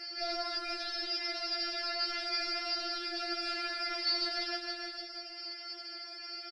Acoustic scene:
crowded indoor